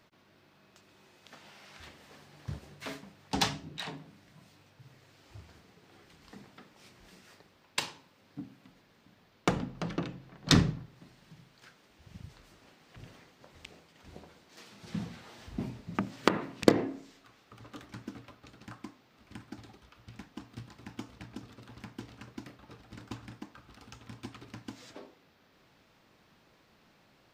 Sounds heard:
door open close, footsteps, keyboard typing, light switch